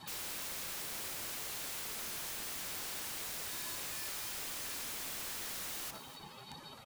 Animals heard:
Hermit Thrush, Ovenbird, Red-eyed Vireo